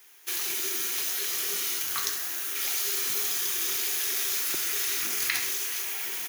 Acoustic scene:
restroom